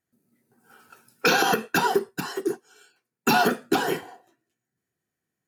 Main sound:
cough